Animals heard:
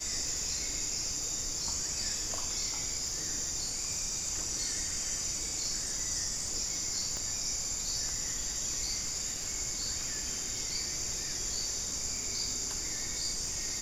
Black-faced Antthrush